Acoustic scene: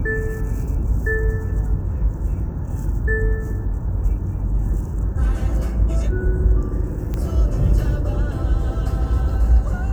car